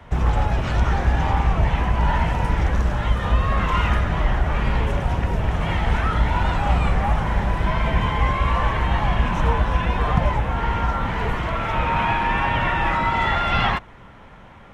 American football in Lexington, Kentucky.